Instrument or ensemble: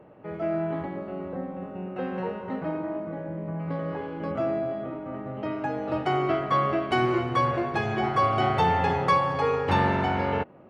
solo piano